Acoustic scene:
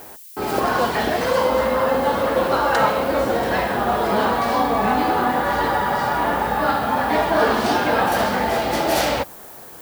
cafe